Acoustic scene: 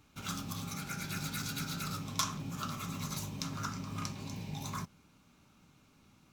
restroom